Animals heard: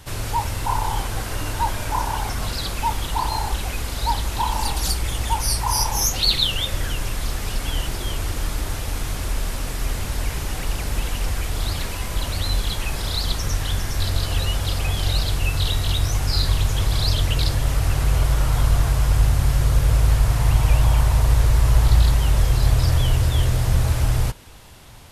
Brimstone Canary, Ring-necked Dove